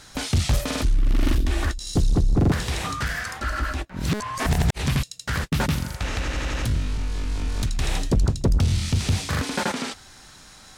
BR Sequenced [converge] (2)
One of the sequenced sections of percussion, unaccompanied.
breakcore, beats, fast